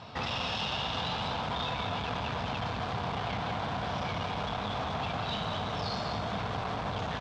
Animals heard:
Gray Catbird, Red-winged Blackbird